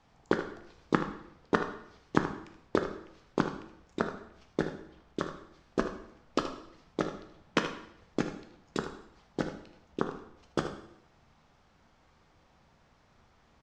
stamping on the street
stamping in lockstep on the street including some squeaky noise from the shoes